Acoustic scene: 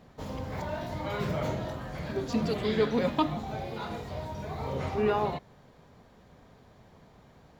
crowded indoor